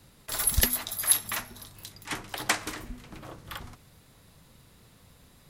session 3 LBFR Mardoché & Melvin [9]
Here are the recordings after a hunting sounds made in all the school. Trying to find the source of the sound, the place where it was recorded...
france, labinquenais, rennes, sonicsnaps